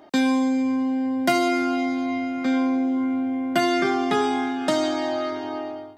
Short phrase played on a persian santur.